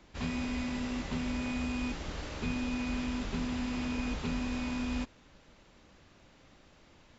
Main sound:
slide rail